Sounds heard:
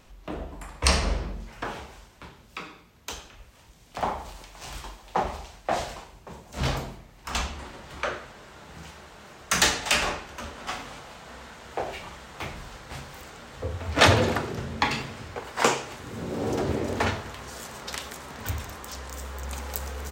door open close, footsteps, light switch, wardrobe drawer open close, window open close